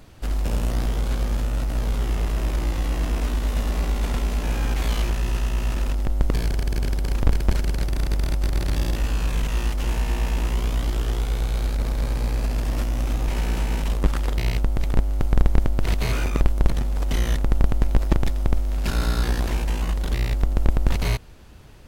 Phone Circuitry
An LG G2 hooked up to my DR-01 and messed around with. Weird sounds.
interference, phone, hum, glitch, electronic, buzz, noise, lo-fi, digital